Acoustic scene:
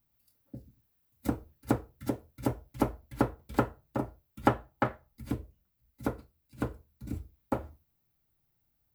kitchen